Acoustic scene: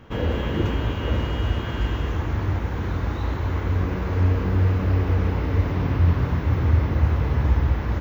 residential area